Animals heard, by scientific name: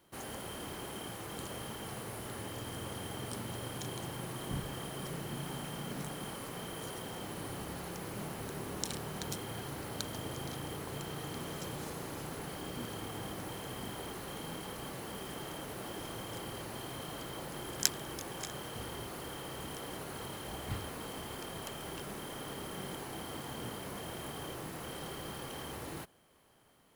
Barbitistes serricauda